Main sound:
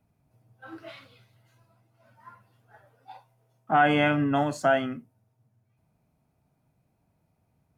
sigh